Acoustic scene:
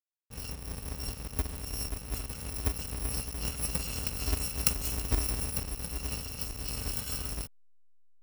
park